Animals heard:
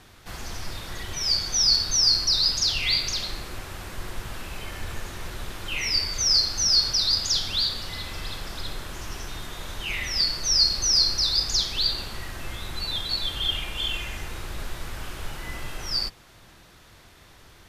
Black-capped Chickadee, Louisiana Waterthrush, Ovenbird, Veery, Wood Thrush